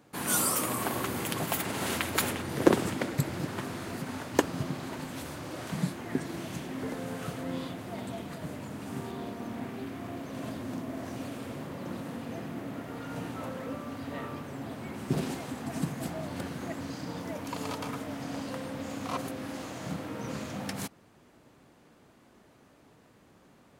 Walking along a gravel path on the sea-shore to my car and packing up, there was a house near by, as I turned the mic sideways to fit in the back of the car I could suddenly hear someone inside the house playing the piano, just audible, I paused and listened, then put the gear in the boot while it was running.